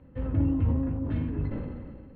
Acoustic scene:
car